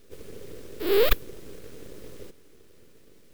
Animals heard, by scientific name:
Poecilimon sanctipauli